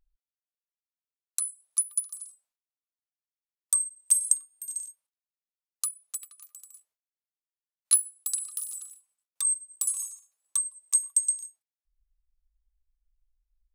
bullet shells falling on the floor
Several sounds of bullet shells dropping on concrete floor
bullet, casing, drop, falling, gun, shell, weapon